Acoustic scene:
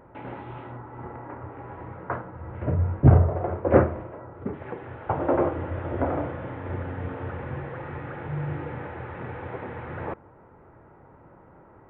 restroom